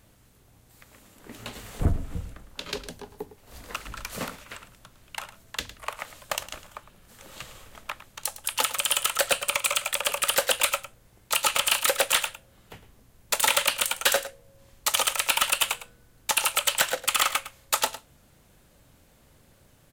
Mechanical Keyboard Typing
Mechanical, clacking, fx, computer, foley, stenographer, clicking, laptop, Field-recorder, mechanical-keyboard, typing, type, stenography, click, keyboard